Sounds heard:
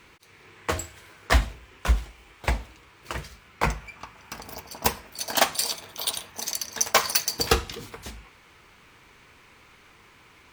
door open close, footsteps, keychain